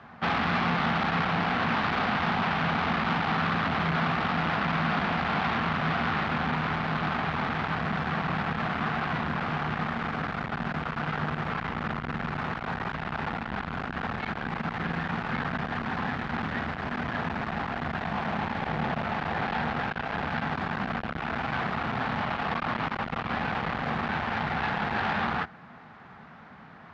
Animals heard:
Snow Goose